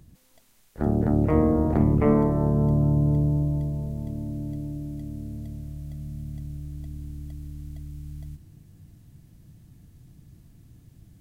CLN GUIT FX 130BPM 5
These loops are not trimmed they are all clean guitar loops with an octive fx added at 130BPM 440 A With low E Dropped to D
DUST-BOWL-METAL-SHOW, 2-IN-THE-CHEST, REVEREND-BJ-MCBRIDE